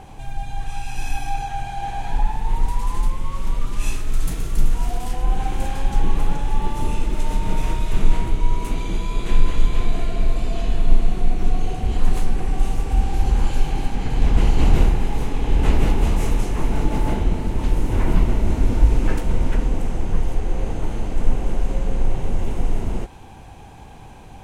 Just a quick recording on the N train as it travels from 57th street to 42nd street. Can't remember what I recorded it on. Possibly the Mtrack. I have tons of subway stuff. Shout out if you need help with some.